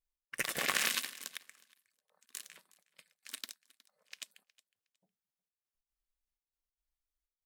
After the foot crushes the crackly thing, more pressure is applied (3 times) to achieve more crackles. This is actually a half egg-shell, but use your imagination What else might it be? See the pack description for general background.
bug, crack, crackle, crunch, crush, eggshell, egg-shells, grit, quash, smash, smush, squash, squeeze, squish